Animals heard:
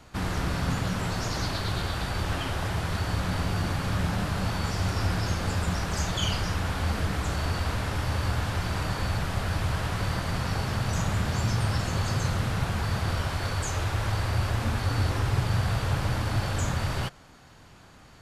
Rufous-capped Warbler, Yellow-throated Vireo